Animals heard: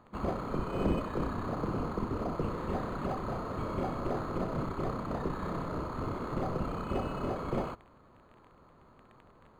Barred Forest-Falcon, Dusky-capped Flycatcher, Dusky-capped Greenlet, Hauxwell's Thrush, Piratic Flycatcher, Undulated Tinamou